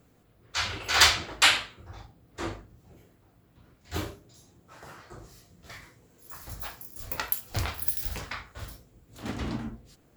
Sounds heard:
door open close, footsteps, keychain